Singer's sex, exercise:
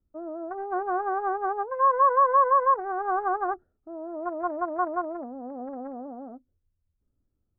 female, arpeggios